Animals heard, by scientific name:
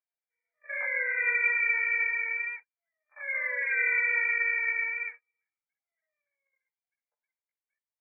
Physalaemus albonotatus, Physalaemus nattereri